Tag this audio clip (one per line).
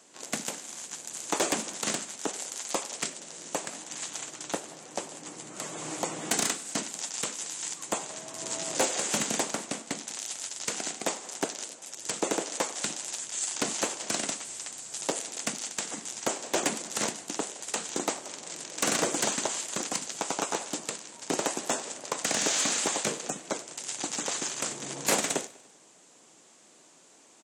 aerial-repeaters
explosions
shells
whizzlers